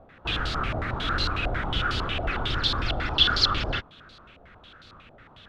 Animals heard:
American Crow, Ovenbird, Red-eyed Vireo